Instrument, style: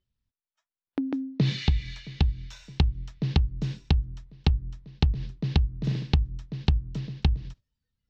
drum kit, afrocuban